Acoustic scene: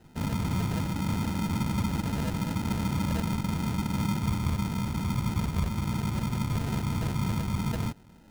car